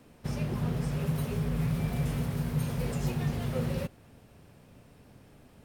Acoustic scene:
restaurant